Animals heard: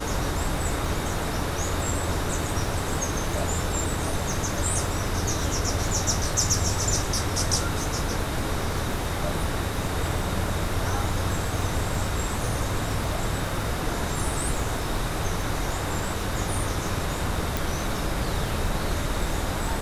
Steely-vented Hummingbird, unidentified bird